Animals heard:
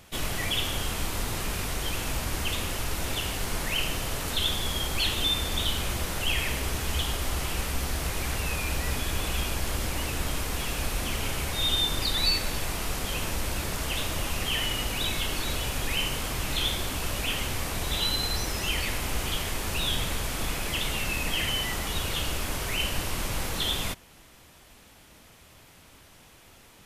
American Robin, Hermit Thrush